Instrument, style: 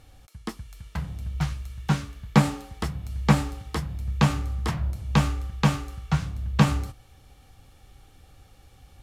drum kit, punk